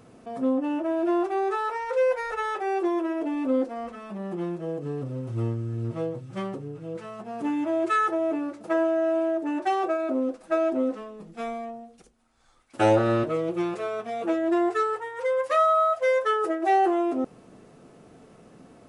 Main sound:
saxophone